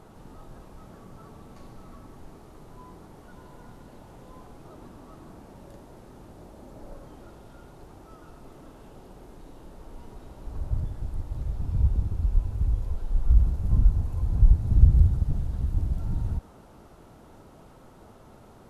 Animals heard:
Canada Goose